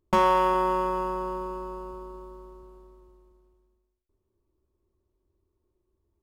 Sampling of my electro acoustic guitar Sherwood SH887 three octaves and five velocity levels
guitar, acoustic, multisample